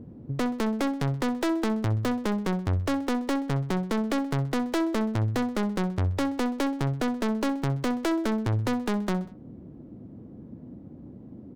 Dry Saw
Music, Song, Track